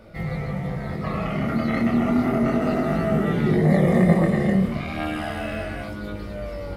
S035 Camels Mono
Camel groans and moans